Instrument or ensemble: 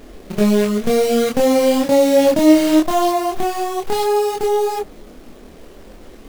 electric guitar